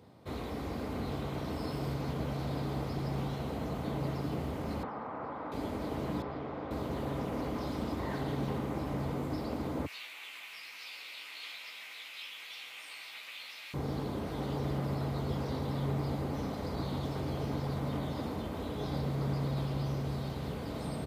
marv sound mix 1
Have mixed the following samples together - kettle boiling by ERH, and an urban morning noise (which I can longer seem to find on here). They are both from this site.